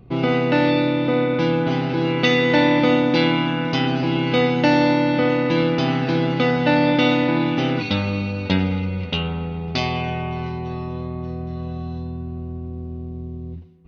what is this
indie riffin 101bpm
recorded with cheap guitar. please use in your samples or something else
bye
guitar, indie, pling, plong, riff, rock